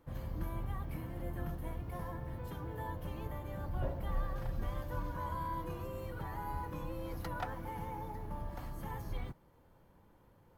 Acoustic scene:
car